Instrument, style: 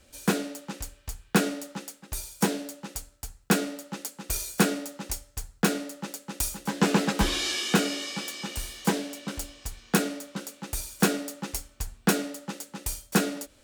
drum kit, funk